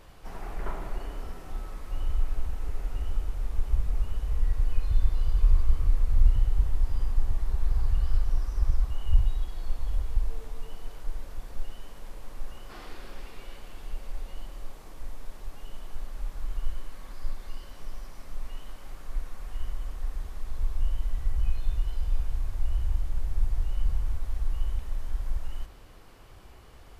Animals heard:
Hermit Thrush, Northern Parula, Red-winged Blackbird